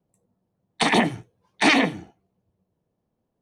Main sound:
throat clearing